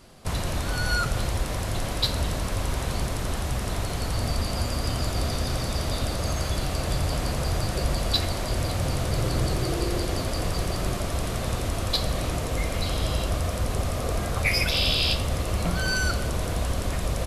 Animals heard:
Red-winged Blackbird, Wood Duck